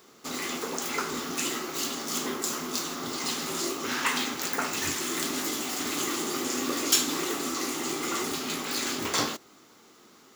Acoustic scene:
restroom